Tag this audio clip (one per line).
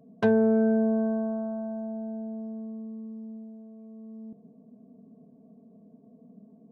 velocity
guitar
multisample
1-shot
acoustic